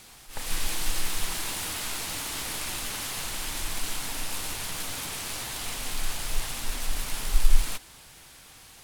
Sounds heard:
rain, water